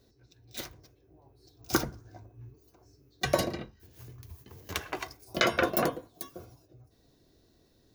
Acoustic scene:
kitchen